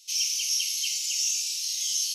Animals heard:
Cinereous Tinamou, Gray-fronted Dove, Hauxwell's Thrush, White-winged Becard, unidentified bird